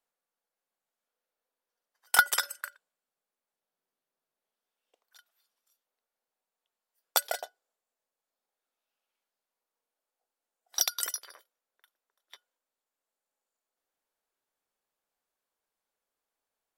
bruits.chute.petite.urne.gravillons
different falls of a piece of faïence on light stones